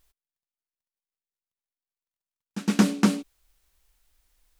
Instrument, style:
drum kit, rock